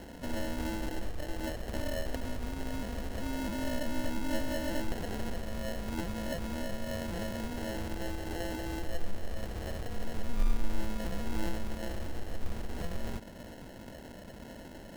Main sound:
mosquito